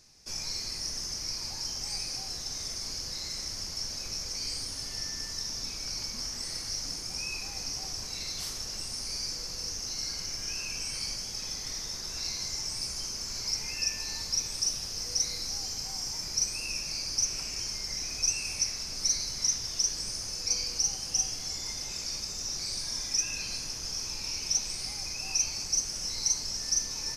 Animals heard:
Collared Trogon, Dusky-capped Greenlet, Dusky-throated Antshrike, Hauxwell's Thrush, Purple-throated Fruitcrow, Ruddy Pigeon, Spot-winged Antshrike, Thrush-like Wren